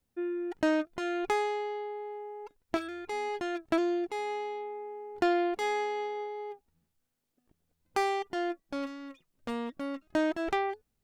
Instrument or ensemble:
acoustic guitar